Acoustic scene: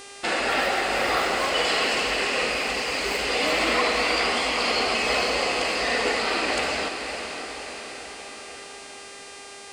subway station